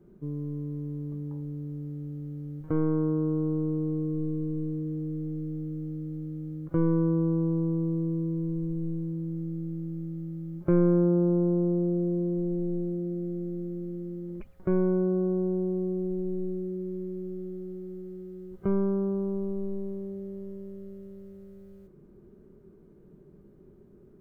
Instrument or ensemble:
electric guitar